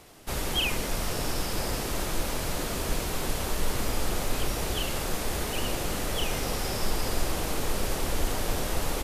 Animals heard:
American Robin, Orange-crowned Warbler, Pacific-slope Flycatcher